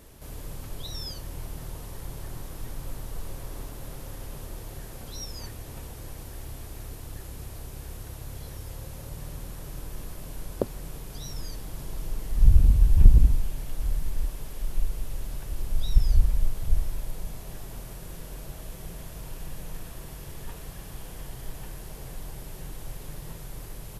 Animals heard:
Hawaii Amakihi